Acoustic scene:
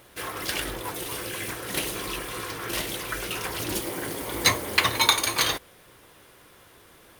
kitchen